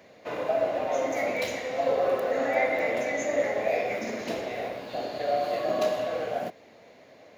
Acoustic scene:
subway station